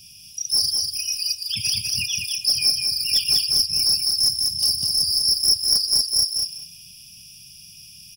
Morning crickets and bird
nature ambiance with a steady cricket chirp and one bird making interjections.
ambiance, birds, crickets, field-recording, insects, nature